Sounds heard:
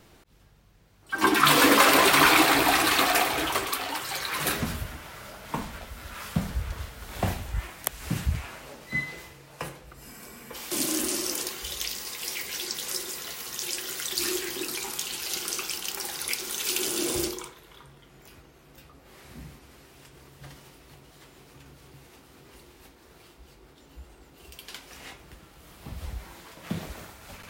footsteps, light switch, running water, toilet flushing